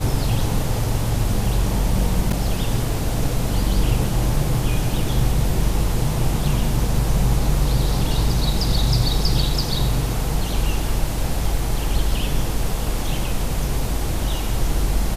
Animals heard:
Ovenbird, Red-eyed Vireo